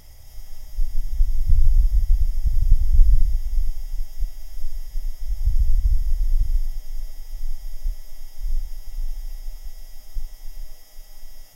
Mars field recording (NASA)
Soundscape recording from the Perseverance rover, Feb. 20, 2021. Jezero Crater, Mars.
ambiant, field-recording, hum, machine, mars, nasa, space, whirring, wind